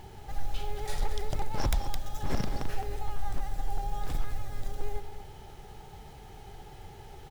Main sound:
mosquito